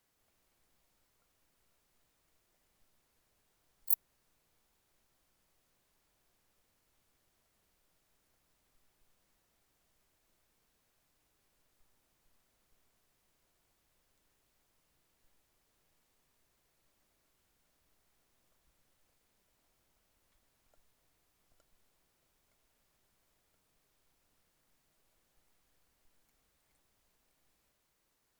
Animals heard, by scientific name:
Pholidoptera griseoaptera